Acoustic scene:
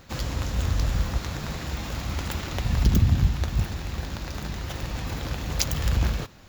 residential area